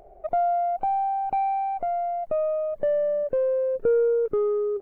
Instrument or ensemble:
electric guitar